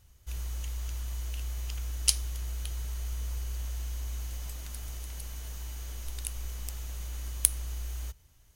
Short Revolver handling
A small .22 caliber "gut gun" revolver. The bullet is longer than the barrel. I used a small desktop mic (not sure of the brand name, but it was pretty cheap), recording directly into my computer. Recorded in a small room. Cocking, dry-firing, cylinder removal/insertion, etc. included on the recording.
gun, gutgun, handgun, pistol, revolver